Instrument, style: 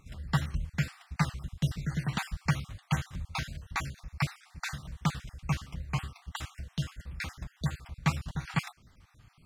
drum kit, punk